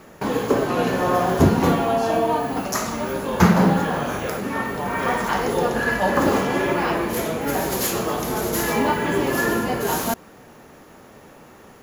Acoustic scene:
cafe